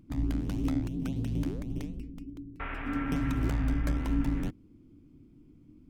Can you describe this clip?
a dark sound with a quote of a new beginning